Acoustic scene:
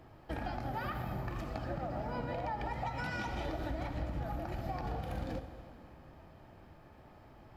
park